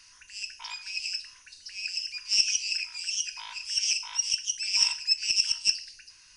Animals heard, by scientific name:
Dendropsophus minutus, Dendropsophus nanus, Leptodactylus podicipinus, Scinax fuscovarius